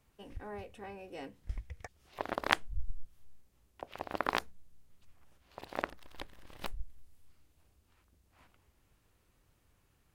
pages turning
Me rustling pages
book, leaf, page, pages